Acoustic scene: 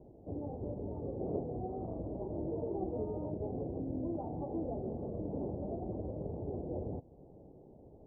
crowded indoor